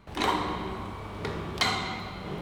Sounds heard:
mechanisms